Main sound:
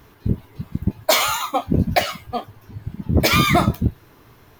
cough